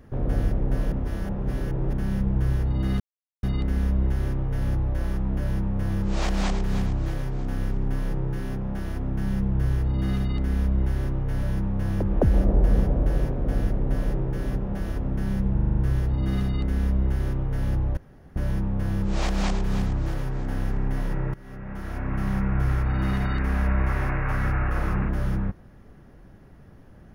A very dark and intense loop with digital sounding beep. Kinda like your in the hospital awaiting the worst to happen.